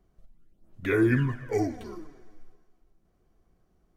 Game Over
One of a set of sounds created for my son's gaming videos. Recorded on a Maono AU-PM430 microphone (see: budget equipment). Edited with Adobe Audition CS6, using reverb and pitch distortion effects. Enjoy!
arcade, game-over, video-game